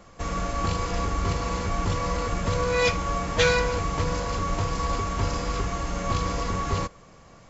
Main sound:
slide rail